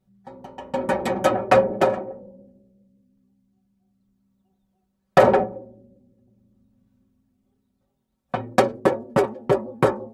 Metal hit
clang, hit, metallic, steel, strocke, iron, metal